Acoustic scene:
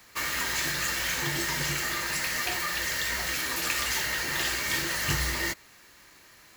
restroom